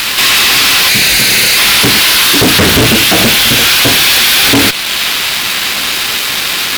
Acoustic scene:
kitchen